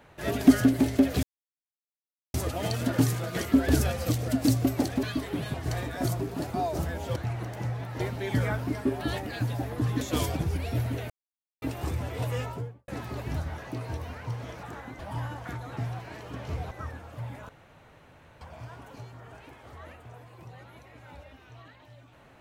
Independence Day Drum Circle
Field recording of drum circle Greenbelt MD by the lake on Independence Day 2014 while waiting for fireworks to start. Recording begins with sound of crowd then drums get louder as circle is approached and then recedes to crowd noise as I walk away. Recorded with Hi Q Recorder app on Moto X.
drum-circle, rhythm